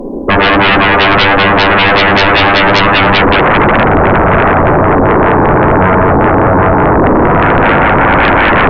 Light Pad 1
1/15 in a light pads collection I've pieced together. This one is airy, light, and a bit surreal.
light-pad, space, pad, heavenly